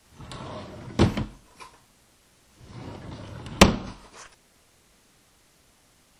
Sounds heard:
drawer open or close, wood, domestic sounds and home sounds